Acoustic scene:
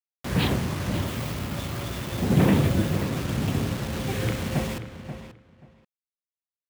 bus